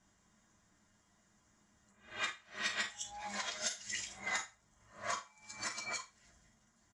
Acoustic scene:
kitchen